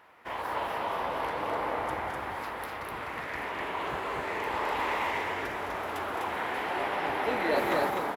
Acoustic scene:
residential area